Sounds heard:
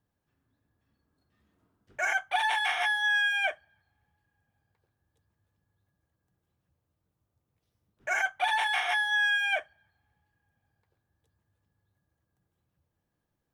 chicken and rooster, fowl, livestock and farm animals and working animals, animal